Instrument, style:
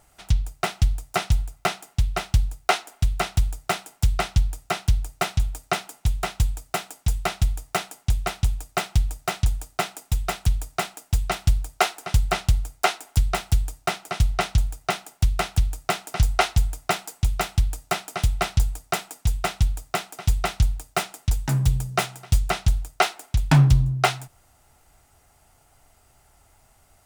drum kit, latin